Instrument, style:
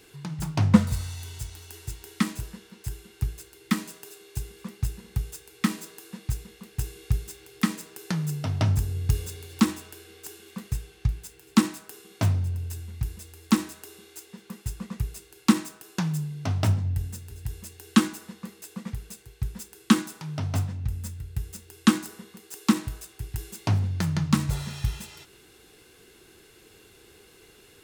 drum kit, afrocuban